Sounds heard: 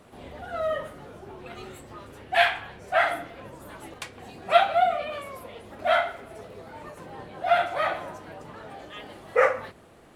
dog, domestic animals and pets, animal